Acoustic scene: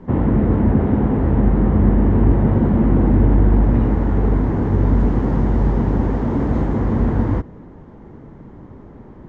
residential area